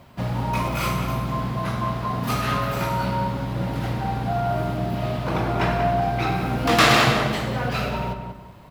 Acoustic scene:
crowded indoor